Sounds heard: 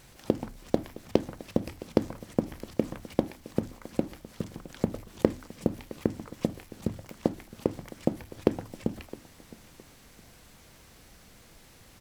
run